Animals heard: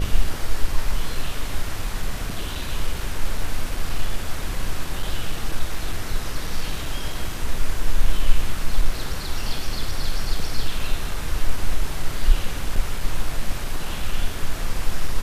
Ovenbird, Red-eyed Vireo